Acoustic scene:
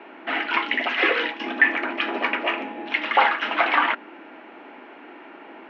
restroom